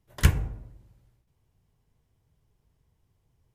dryer door close
some familiar household laundry sounds. mono recording. concrete/basement room. dryer door closing.
dryer, laundry, washer